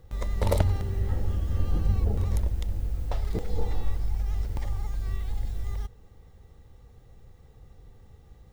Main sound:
mosquito